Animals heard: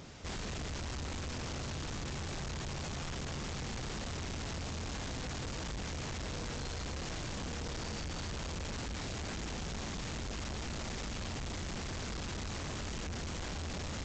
Black-throated Green Warbler